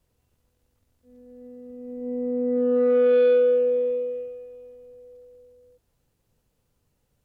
Feedback recorded from an amp with a guitar. Makes an eerie hum and can be taken strangely out of context. One of several different recordings.
amp, guitar, noise, feedback, tone, hum